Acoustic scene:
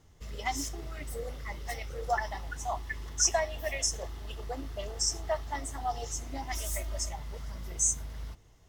car